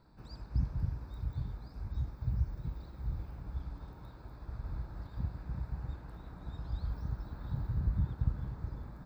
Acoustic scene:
park